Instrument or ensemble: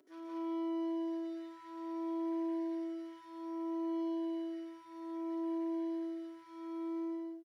tenor saxophone